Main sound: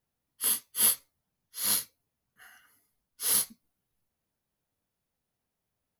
sniff